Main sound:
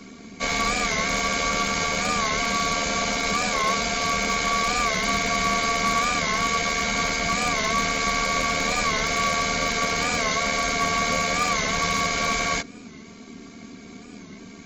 pump